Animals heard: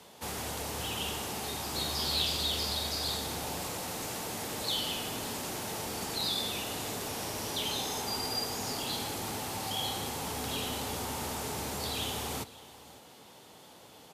Black-throated Green Warbler, Ovenbird, Red-eyed Vireo